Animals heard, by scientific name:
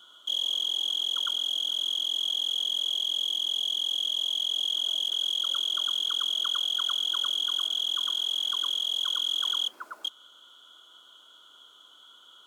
Oecanthus dulcisonans